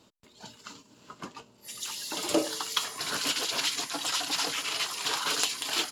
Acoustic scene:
kitchen